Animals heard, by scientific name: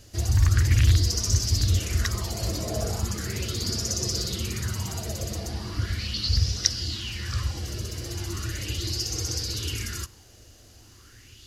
Tettigettalna argentata